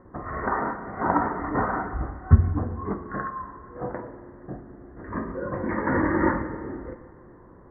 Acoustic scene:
kitchen